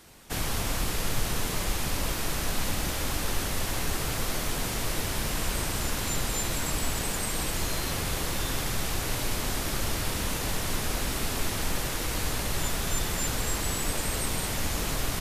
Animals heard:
Golden-crowned Kinglet, Mountain Chickadee